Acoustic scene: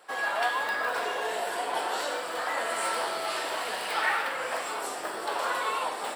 crowded indoor